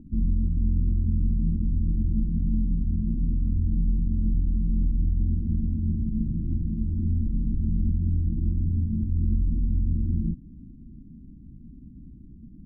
Dark Ambient Sound
Spooky wind sound.
Recorded with a Zoom H2. Edited with Audacity.
Plaintext:
HTML:
ambience, atmosphere, background, creepy, dark, deep, game-sound, horror, sinister, suspense, thriller